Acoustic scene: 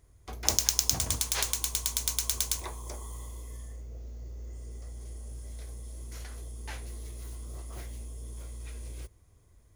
kitchen